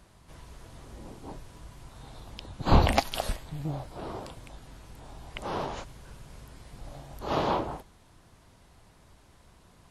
My English Bulldog sniffing the microphone on the digital recorder
bulldog, bulldogge, dog, sniff, snort